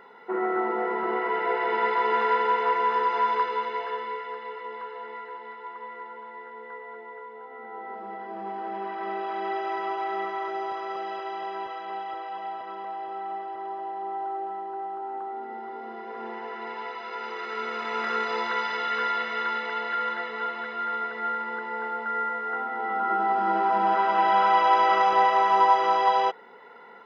atmo pad
Three pads combined.
Reason 9.
ambient, atmo, atmosphere, atmospheric, electronic, hypnotic, pad, secret